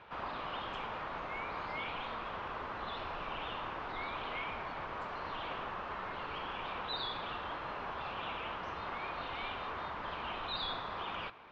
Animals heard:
Black-capped Chickadee, Blackburnian Warbler, Blue-headed Vireo, Red-eyed Vireo, Tufted Titmouse